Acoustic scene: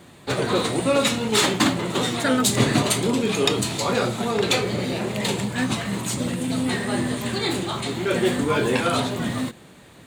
crowded indoor